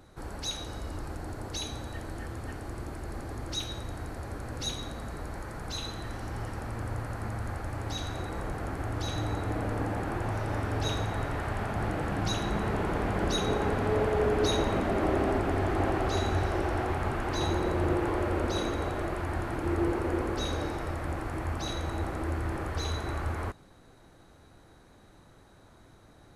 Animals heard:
American Robin